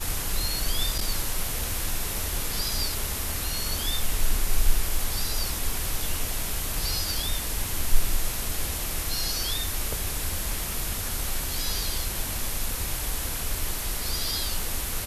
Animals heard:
Hawaii Amakihi